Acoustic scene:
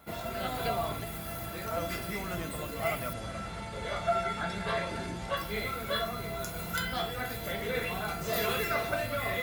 crowded indoor